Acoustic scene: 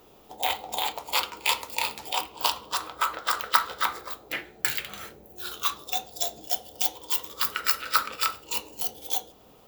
restroom